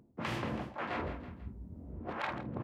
loop perc 2
Percussive & filtered short rhythm loop for Sonic Pi Library. Part of the first Mehackit sample library contribution.
loop, filtered, drum-loop, mehackit, sample, rhythm, sounddesign, sound-design, drum, effect